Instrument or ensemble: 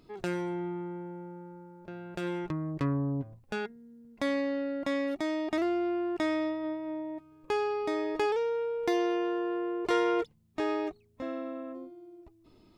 acoustic guitar